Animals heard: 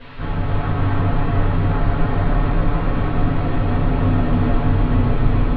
Blue-winged Warbler